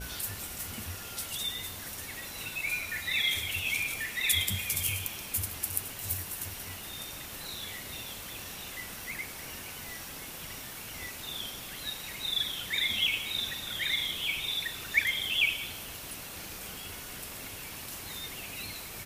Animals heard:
White-browed Robin-Chat